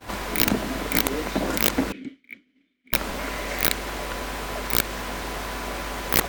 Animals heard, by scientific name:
Phaneroptera nana